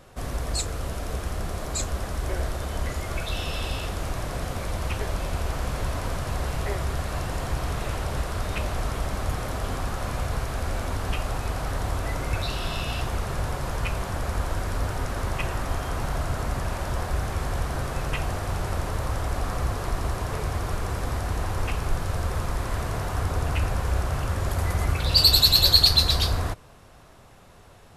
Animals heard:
Red-winged Blackbird